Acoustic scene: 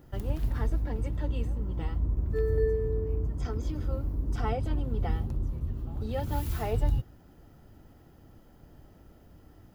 car